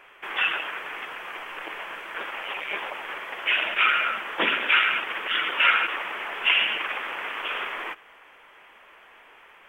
field-recording2
Recorded on Samsung phone in front of a construction site. Using phone only and then recorded with magnetic pickup into cool edit and mastered.
test, field-recording, lofi, cell, phone